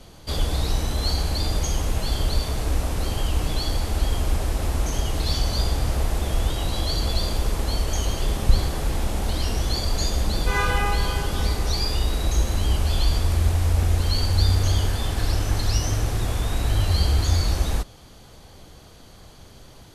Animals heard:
American Goldfinch, Eastern Wood-Pewee